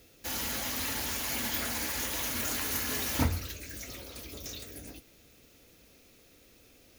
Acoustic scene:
kitchen